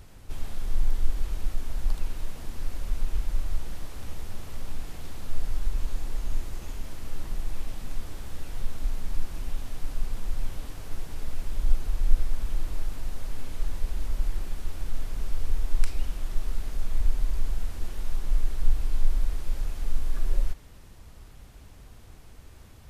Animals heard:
Black-and-white Warbler